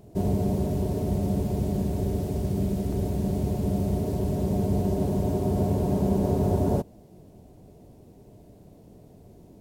This acoustic thunder illustrates enemy attacks from the air, wave after wave of diving.
aircraft, attack, thunderbolt